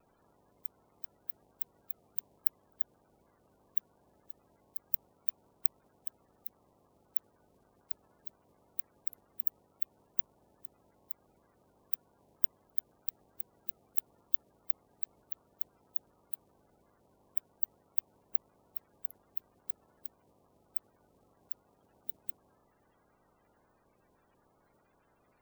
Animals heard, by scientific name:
Cyrtaspis scutata